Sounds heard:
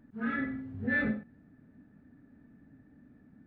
glass